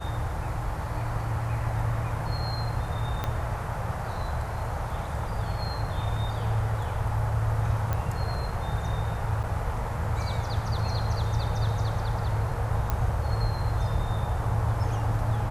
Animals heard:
Black-capped Chickadee, Swamp Sparrow